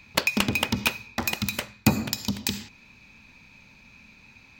For my first sound I wanted to create a musical one inspired by the spirit of how musical film star to dance and sing.
To create this effect I recorded hand clapping from my classmate Sonia and tapped my pen on my mug.
I put the two sounds on top of each other.
I used the reverberation effect once on the hands and twice for the mug.
I made a distortion on the mug and I phased the hands then I ended up using a fade out for the hands in order to be able to listen to the sound to infinity without shocking the ear.